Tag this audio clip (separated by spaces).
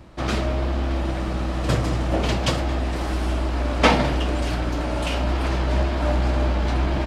bobcat construction drive engine motor work